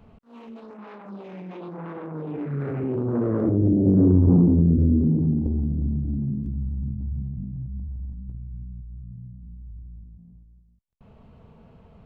Plane flyby
Fully synthetic plane sound, has been made from a single sinusoidal tone.
Doppler, effect, flanger, sci-fi, Synthetic, vibrato